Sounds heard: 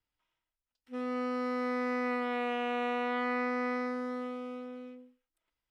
wind instrument and woodwind instrument, musical instrument, music